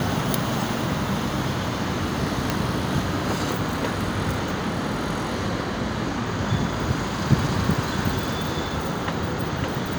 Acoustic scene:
street